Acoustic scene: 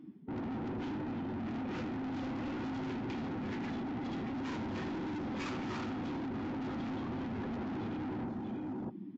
park